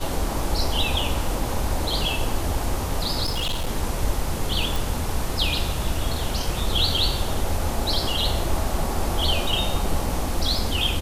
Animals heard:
Purple Finch, Red-eyed Vireo